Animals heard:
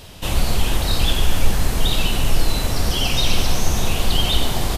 Black-throated Blue Warbler, Red-eyed Vireo